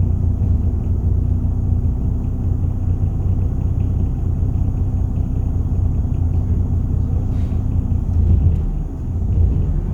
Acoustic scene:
bus